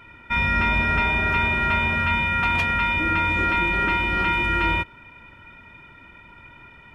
An Amtrak crossing on a sunny afternoon in Santa Barbara (13.4.2016).